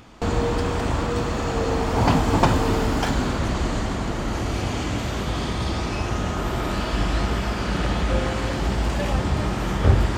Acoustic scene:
residential area